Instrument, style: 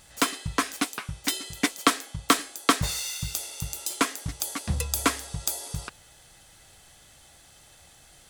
drum kit, latin